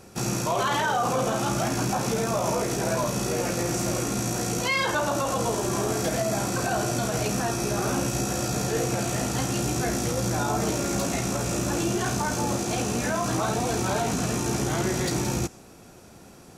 Restaurant Crowd and Buzz
recorded on a Sony PCM D50
xy pattern
Buzz, Crowd